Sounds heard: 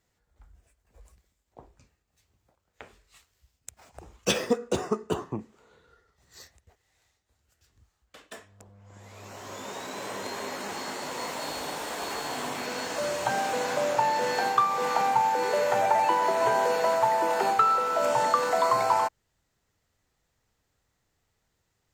footsteps, phone ringing, vacuum cleaner